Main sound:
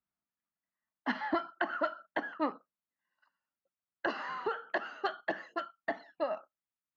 cough